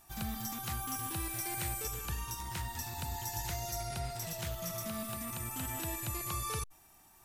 synth loop with percussion, 5 bar sequence, Bb maj, 128 bpm